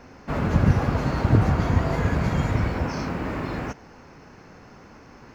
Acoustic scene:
street